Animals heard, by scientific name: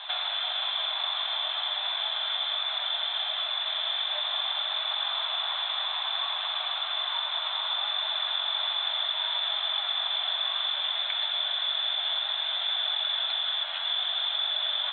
Uromenus brevicollis